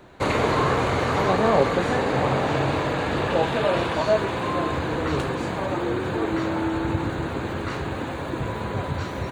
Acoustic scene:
street